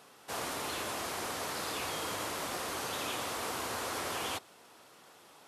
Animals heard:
Red-eyed Vireo